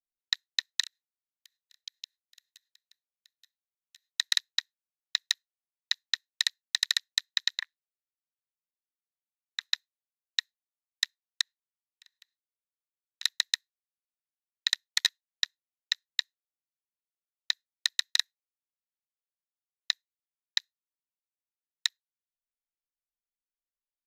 This is an edit of a recording of a real Geiger-Müller-counter, detecting normal background radiation. The reading of the Geiger-Müller-Counter was averaging at around 0,13 µS/hour (read: "micro-sieverts per hour"). The recording was then cut into eight equal-length parts and overlayed with itself, to create the sound the Geiger-Müller-counter would produce when reading 1 µS/h. This reading would still not be dangerous but concerning.
The recording was taken with two small-diaphragm condenser microphones in XY-configuration. The recorded signal was processed with a noise gate, to eliminate background hiss. No further processing was applied.